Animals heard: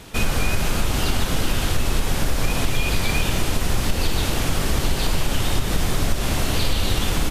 American Goldfinch, Red-eyed Vireo, Tufted Titmouse